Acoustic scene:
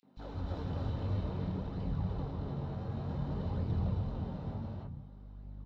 bus